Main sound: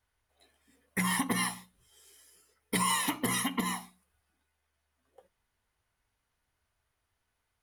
cough